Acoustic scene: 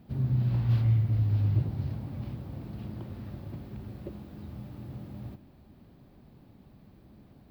car